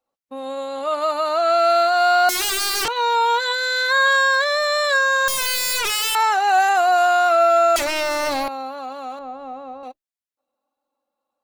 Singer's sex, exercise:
female, scales